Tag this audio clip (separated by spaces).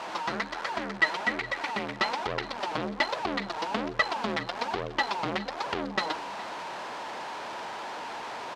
120bpm Loop